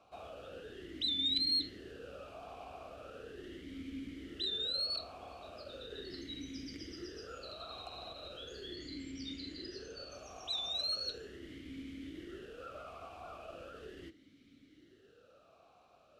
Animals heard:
American Crow, Eastern Wood pewee, Veery, Winter Wren